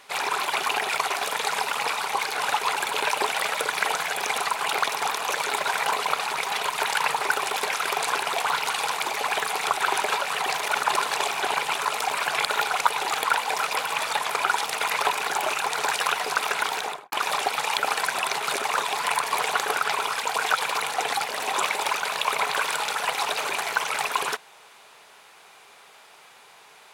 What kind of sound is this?
Small stream around 800 feet above sea level, mountain above is around 1200 feet the water is about to travel through the rest of the trees before dramatically down to the sea in an extreme angle.
field-recording, stream, water